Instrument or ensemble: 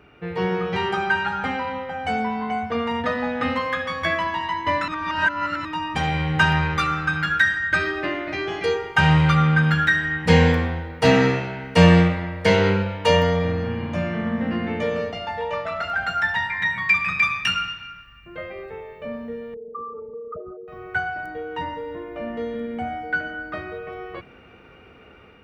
solo piano